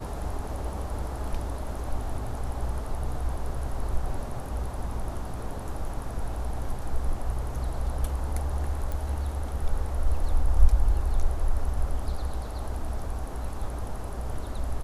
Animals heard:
American Goldfinch